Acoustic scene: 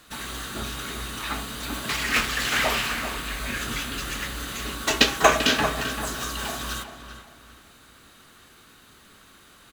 kitchen